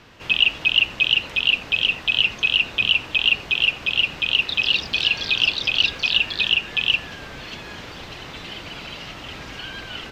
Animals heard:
Yellow-breasted Apalis